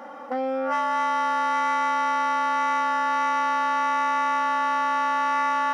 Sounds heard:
wind instrument and woodwind instrument, musical instrument, music